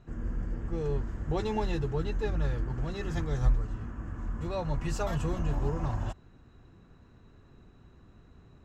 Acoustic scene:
car